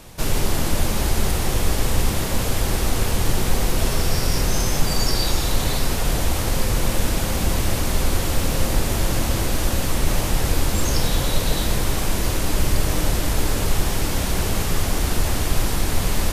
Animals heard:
Black-capped Chickadee, Black-throated Green Warbler